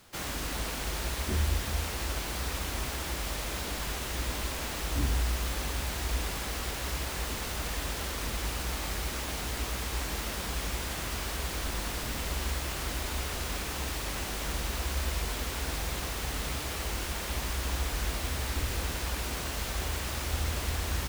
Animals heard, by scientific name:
Leptophyes albovittata